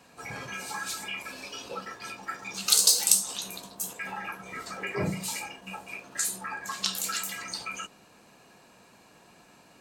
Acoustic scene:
restroom